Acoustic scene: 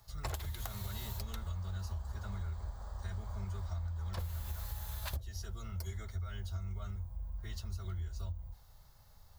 car